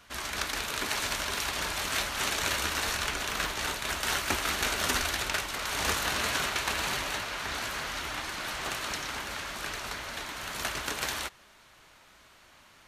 Hail Nepal 3500 m
hail falling in Nepal, recorded from inside of a lodge, recorded on iphone
hail, interior, Nepal